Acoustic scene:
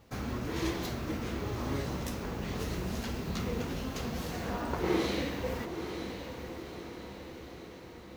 crowded indoor